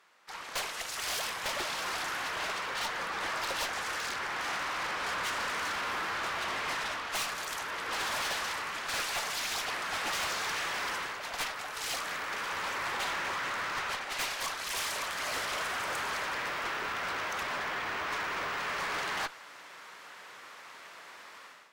busy canal
Small river waves splashing against wooden sideboards. Recorded with Tascam DA-P1 and Sennheiser MKH-415T. Recorded on the 2nd of August 2005 in Utrecht.
river, water, surf, canal